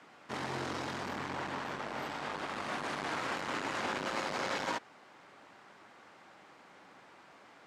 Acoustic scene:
street